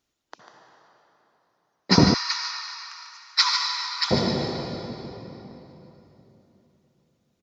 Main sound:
cough